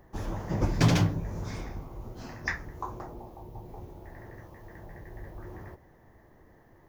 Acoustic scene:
elevator